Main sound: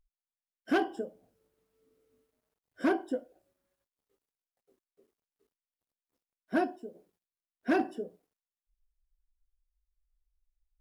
sneeze